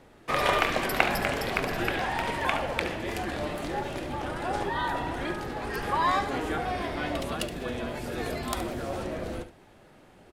intermittent cheering
over one minute of an indoor crowd that breaks into loud cheers a few times, recorded on a Zoom with built in mics
cheering, indoor-crowd